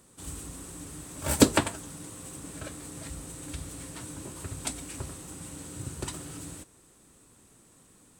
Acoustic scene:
kitchen